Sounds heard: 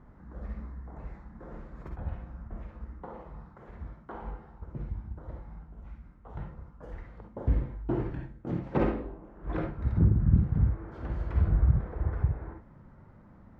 door open close, footsteps